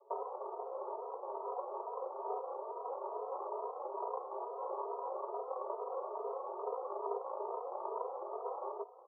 Second recording of the shower sound. This time played and recorded in an old stone house's bathroom in Girona, Spain. Played through a couple of studio monitors and recorded with a minidisc and a stereo microphone on october 16th 2006.
shower, experiment, shower-in-the-shower, bathroom, flickr